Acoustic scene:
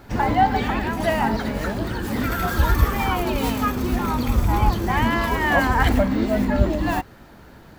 park